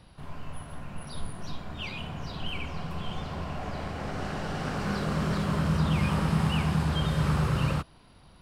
Birds Singing and Traffic
Sound of traffic and birds singing outside my home office window in Virginia. Recorded with a Tuscan DR-40.
ambiance, birds, field-recording, nature, summer, traffic-sounds, Virginia